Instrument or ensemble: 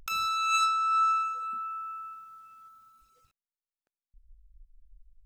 harpsichord